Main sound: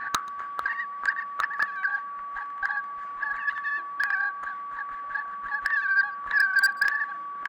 mosquito